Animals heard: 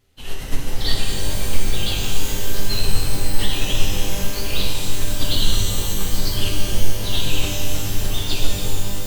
Red-eyed Vireo